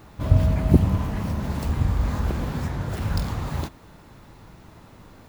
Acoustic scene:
residential area